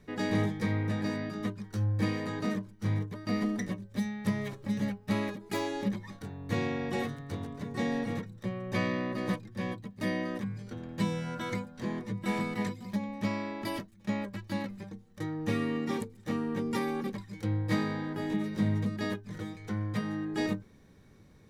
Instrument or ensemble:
acoustic guitar